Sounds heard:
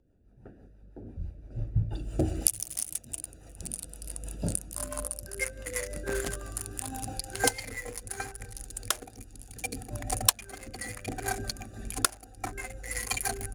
footsteps, light switch, phone ringing, running water